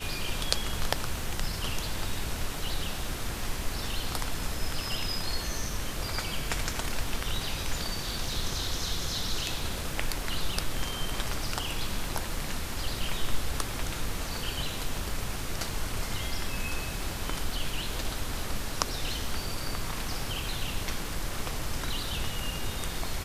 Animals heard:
Black-throated Green Warbler, Hermit Thrush, Ovenbird, Red-eyed Vireo